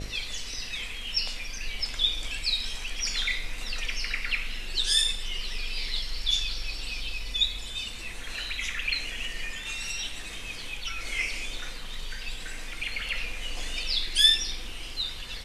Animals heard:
Apapane, Hawaii Amakihi, Iiwi, Omao